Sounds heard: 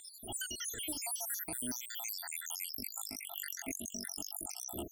squeak, cupboard open or close, door, domestic sounds and home sounds